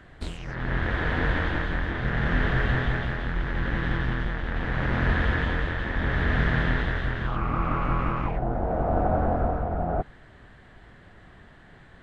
Recording of a bass drone, processed with Audiobulb AMBIENT software